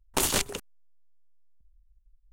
Fucking Up #2
Field recording is, by nature, an aleatory or chance affair. The soundscapes we record are so heterogeneous in nature that each recording will necessarily be full of chance, non-repeatable elements.
Failures or accidents produced through mistakes in the process of recording generate interesting, novel sonic occurrences. One could take these 'mistakes' as simple technical failures to be remedied through practice; or perhaps one could take moments of failure as generative of novel acoustical phenomena. Novelty is the name of the game, in the Whiteheadian sense. Novelty, difference, heterogeneity; these are the values that field recording has trained my ear to appreciate.
These values have the capacity to upend a whole series of assumptions built into Western music in such a way as to tear down the hegemonic edifice of the colonizers' culture.